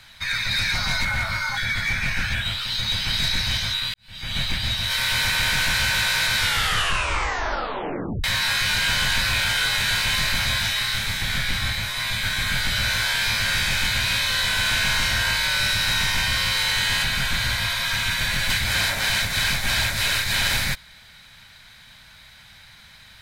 Modular Noise Bits 7
These samples were cut from a longer noise track made in Glitchmachines Quadrant, a virtual modular plugin. They were further edited with various effects.